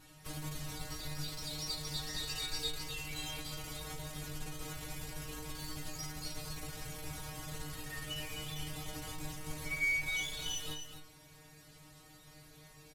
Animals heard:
Hermit Thrush, Ovenbird